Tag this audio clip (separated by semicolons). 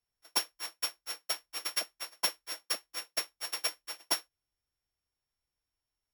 beat; drum; drum-loop; groovy; hit; improvised; loop; one; percs; percussion; shot; techno